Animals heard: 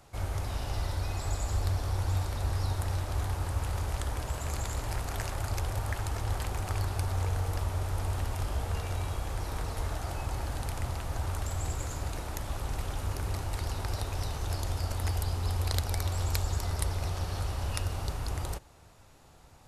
American Goldfinch, Black-capped Chickadee, Swamp Sparrow, Wood Thrush